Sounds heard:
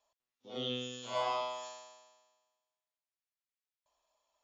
speech synthesizer, speech, human voice